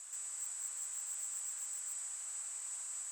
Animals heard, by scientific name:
Phaneroptera falcata